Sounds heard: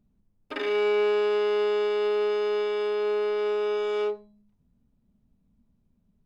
bowed string instrument, musical instrument, music